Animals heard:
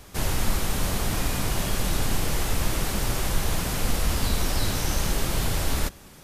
Black-throated Blue Warbler, Hermit Thrush